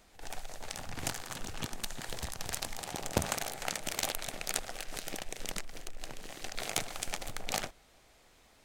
Plastic bag 2. Recorded with Behringer C4 and Focusrite Scarlett 2i2.
bag, crackle, plastic, sound, wrap, wrapping